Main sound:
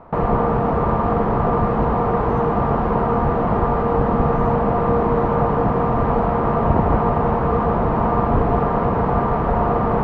fan